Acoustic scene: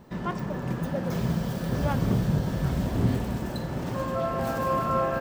subway